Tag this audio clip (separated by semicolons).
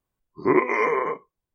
Zombie; Hit